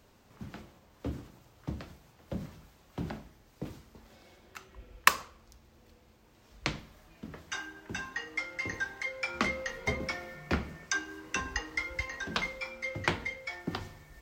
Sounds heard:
footsteps, light switch, phone ringing